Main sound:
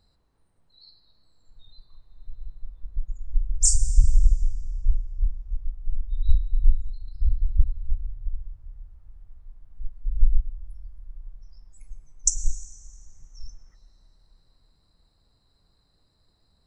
bird chirp